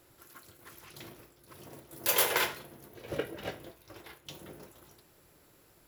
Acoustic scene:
kitchen